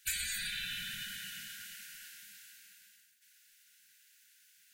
catapult for tiny things
recordings of a grand piano, undergoing abuse with dry ice on the strings
scratch, torture, dry